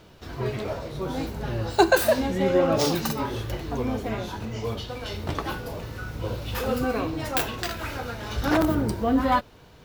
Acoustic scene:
restaurant